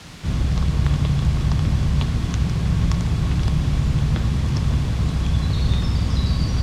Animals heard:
Golden-crowned Kinglet, Winter Wren